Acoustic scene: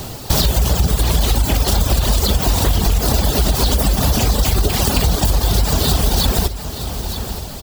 park